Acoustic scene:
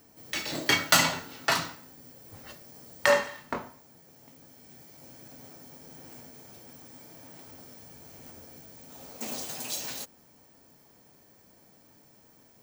kitchen